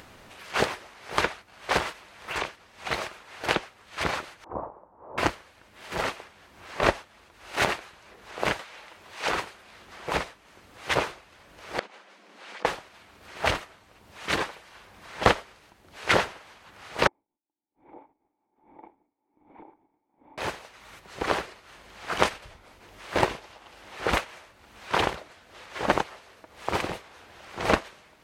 Cloth Rustle 8
Cloth, Foley, Movement, Rustle